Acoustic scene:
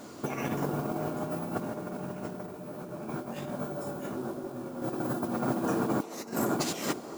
bus